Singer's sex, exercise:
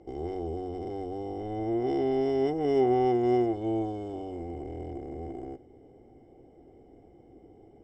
male, scales